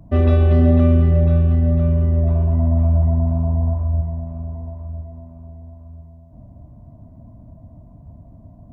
Emin 9 guitar chord interup
an emin9th chord that was interupted when the phone rang listening back it kind of worked
ambient, guitar, phone